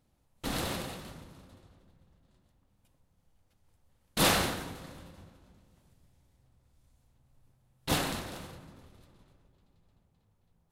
Shed Kicking
The sound of me kicking a shed behind our house.
Recorded with the built-in mics on a Zoom-H4N.
bang, metal, loud, kick, shed, zoom-h4n, explosive